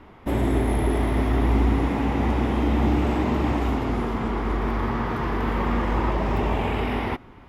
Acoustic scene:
street